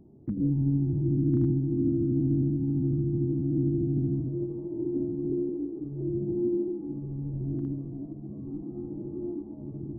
turret tank 2
new tank's turret.